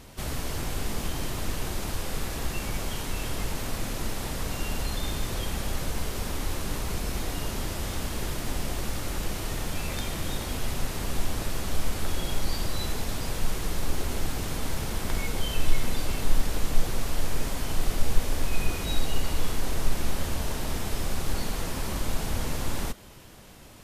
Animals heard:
Hermit Thrush